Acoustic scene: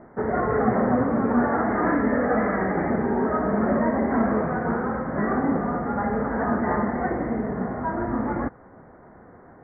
crowded indoor